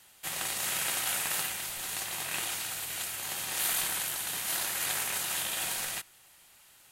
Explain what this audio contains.
Pouring water into a hot saucepan
Pouring a small amount of hot water into an empty hot frying pan. The water boils instantly, then the sound stops as the pan boils dry.
A second far larger quantity of water is poured in, this time until the pan goes off the boil.
boiling, hissing, frying-pan, Kitchen, frying, cooking, bubbling, water, saucepan, hiss